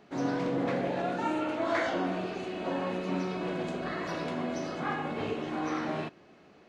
through the window kotor 08.05.16
08.05.2016: street in Kotor in MOntenegro. Singing audible through the window.
Rekorder - marantz pmd661 mkii + shure vp88 (no processing).
ambience, fieldrecording, music, singing, song, street